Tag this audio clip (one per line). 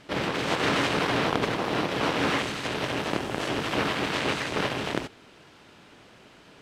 Record
Glitching
Noise
Player
Vinyl
Glitch
Electronic